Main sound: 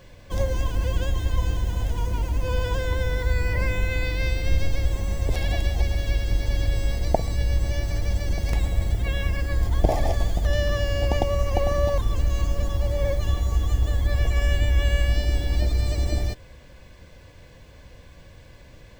mosquito